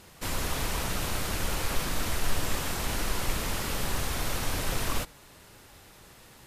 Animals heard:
Cedar Waxwing